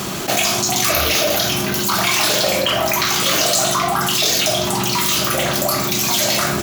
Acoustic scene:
restroom